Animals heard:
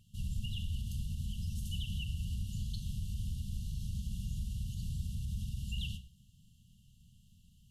Baltimore Oriole, Common Grackle